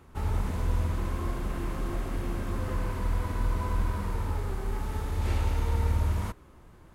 110815-loading pumpen in hamburg
15.08.2011: sixteenth day of ethnographic research about truck drivers culture. Germany, Hamburg. Loading huge pump closed in a wooden box. Sounds made by forklift.